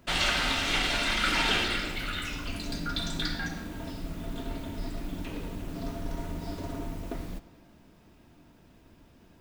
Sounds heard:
toilet flush, domestic sounds and home sounds